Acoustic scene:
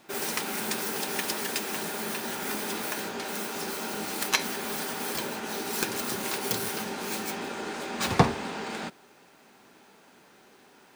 kitchen